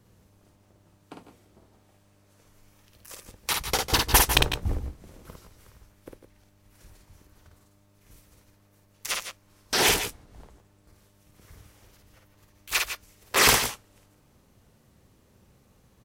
Tearing Corduroy Shirt
My favourite purple cord shirt wore out so I wanted to give it a proper send off! Long and short rips, various sounds until it became unrecognisable
short, clothes, ripping, cloth, fabric